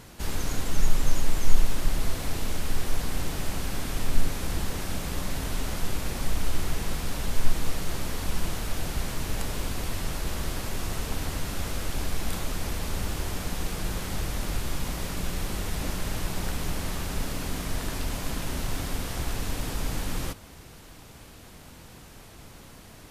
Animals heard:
Black-and-white Warbler